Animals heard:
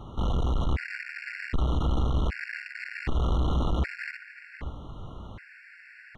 Yellow-rumped Warbler